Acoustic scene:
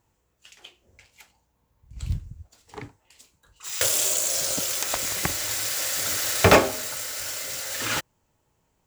kitchen